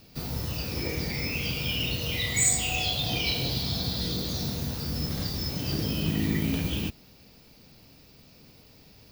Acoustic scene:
park